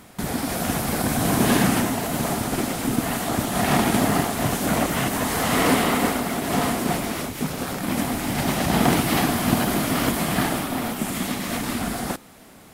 Snowboard Slide Loop Mono 01
Snowboard - Loop.
Other Snowboard loops:
Gear: Tascam DR-05.
snow, gliding, sliding, slide, loop, winter, ice, winter-sport, glide, field-recording, snowboard